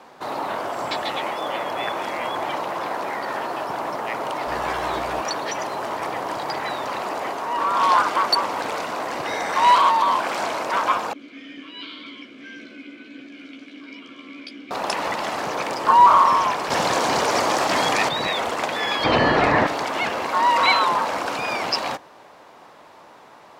September Hanningfield Soundscape
Recorded at Hanningfield Reservoir, Essex, UK on the morning of 7/09/2019. Birds that can be heard include coot, black-headed gulls, greylag geese, Canada geese, mallard and mute swans (flapping their wings). There was an occasional breeze.
Recorded with a Sennheiser ME66/K6 attached to a Zoom H5. Edited to reduce the worst of the noises of human origin, including the use of a high pass filter. There are still some noises in the background on occasion.